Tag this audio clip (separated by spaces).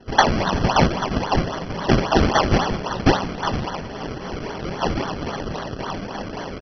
bowl flush old toilet water WC